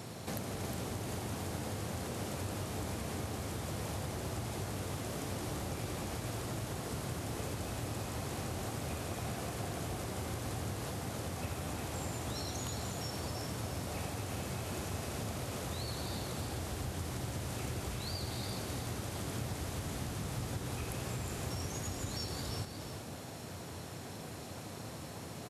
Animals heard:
Brown Creeper, Eastern Phoebe